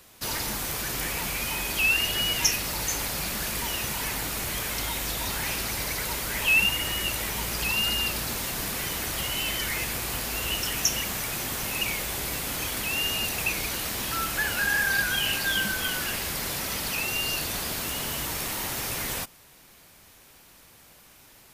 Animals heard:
Blue-naped Mousebird